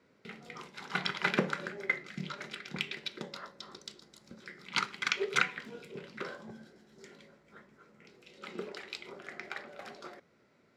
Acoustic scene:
restroom